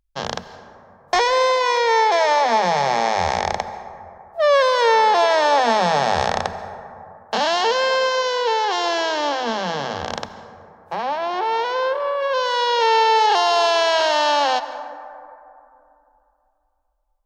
French Plastic Window Creaks (x5 Long // x5 Short).
Gear: AKG C411